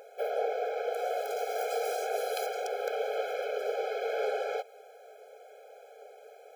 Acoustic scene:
subway